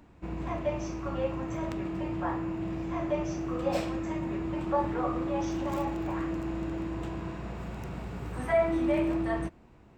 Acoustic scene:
subway